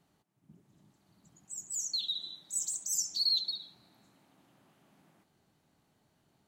4amBirds CityCentre
Some birds (wrens and crow?) recorded at 4am in Newcastle City Centre.
4am, birdsong, field-recording-uk, nature, spring